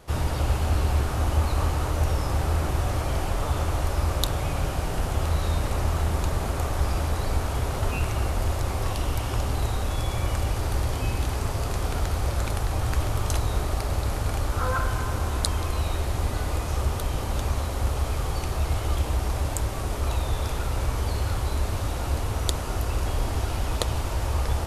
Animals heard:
Black-capped Chickadee, Canada Goose, Wood Thrush